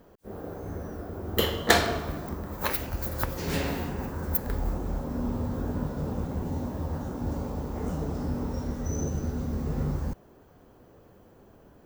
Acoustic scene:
elevator